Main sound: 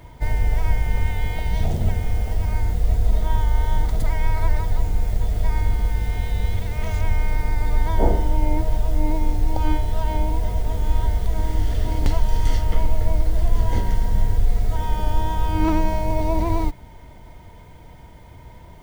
mosquito